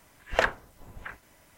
Door Open
open, opening